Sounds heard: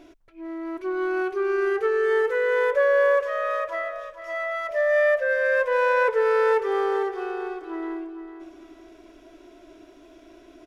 wind instrument and woodwind instrument, musical instrument, music